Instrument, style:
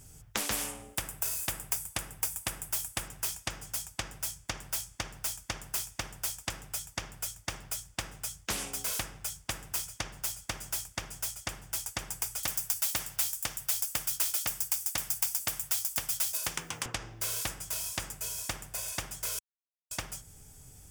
drum kit, dance